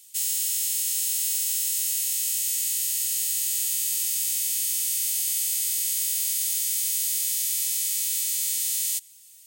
Sound created from using the rings of Saturn as a spectral source to a series of filters.
The Saturn spectrogram was directly translated into sound by dividing it to three color planes, which each consisted of a filter unit of 340 resonant filters. The x-axis of the spectrogram indicated frequency, while the light intensity indicated amplitude.
The resonant filter units were driven with ludicrously high resonance value of one million for accurate reproduction. A spectrogram created from the sound resembles the original at very high confidence.
This is how Saturn rings would sound if they were directly translated into sound as a spectrogram. The stereo image consists of 340 steps, where each filter unit provides it's frequency. It's expected that it's tilted left when listening, because major part of the high frequencies are inaudible for casual listener.